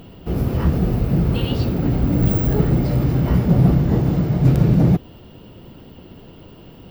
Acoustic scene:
subway